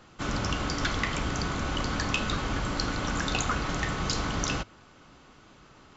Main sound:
pump